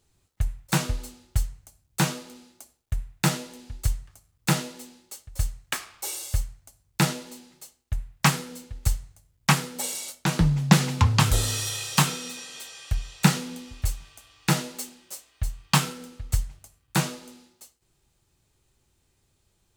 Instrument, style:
drum kit, soul